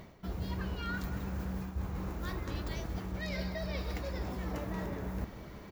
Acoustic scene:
residential area